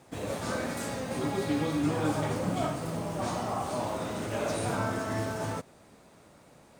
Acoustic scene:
cafe